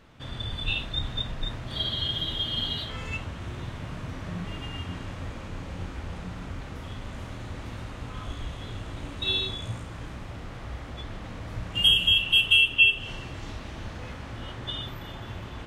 Ext Mumbai City Traffic Ambience
Recording of afternoon traffic in Mumbai city. Recorded from a building balcony 20 storeys high.